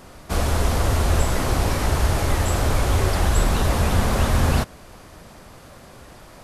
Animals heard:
Black-capped Chickadee